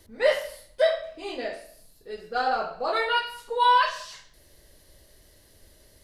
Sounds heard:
female speech and woman speaking, yell, speech, human voice, shout